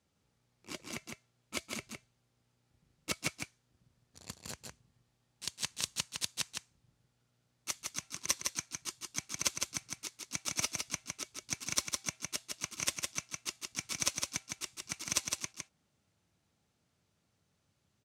Sounds from a tool used to make balls of ice cream. // Sonidos de un cacharro para hacer bolas de helado.
flickr, noise, ice-cream, tool